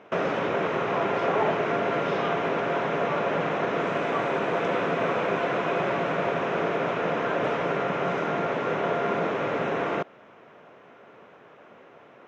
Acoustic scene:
subway